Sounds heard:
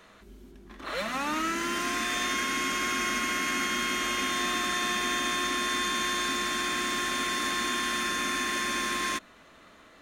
domestic sounds and home sounds